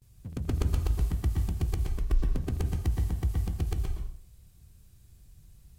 Raw Beat
A raw loop of a pretty heavy bassdrum with delay
beat, loop, percussion